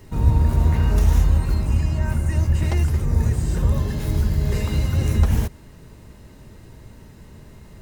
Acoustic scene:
car